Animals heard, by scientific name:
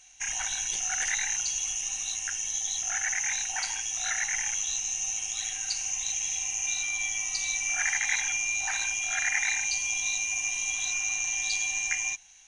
Boana raniceps, Dendropsophus nanus, Pithecopus azureus